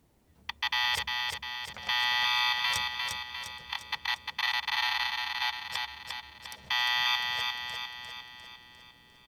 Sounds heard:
alarm